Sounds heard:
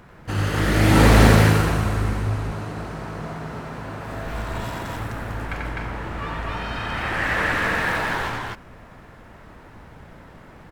bicycle, vehicle